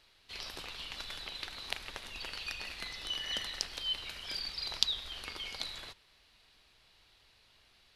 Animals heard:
Apapane, Iiwi